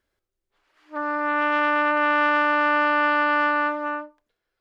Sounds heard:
trumpet, brass instrument, musical instrument, music